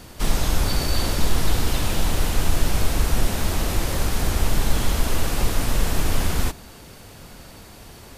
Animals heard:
Black-throated Green Warbler